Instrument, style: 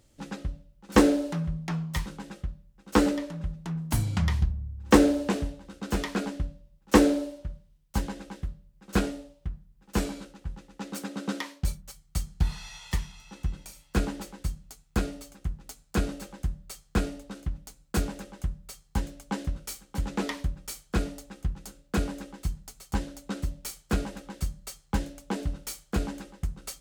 drum kit, dance